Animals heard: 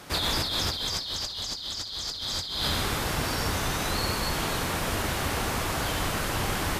Black-throated Green Warbler, Eastern Wood pewee, Ovenbird